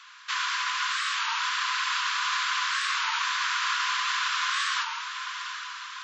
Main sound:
fan